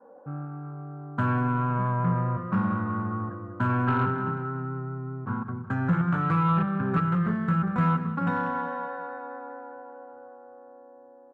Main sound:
guitar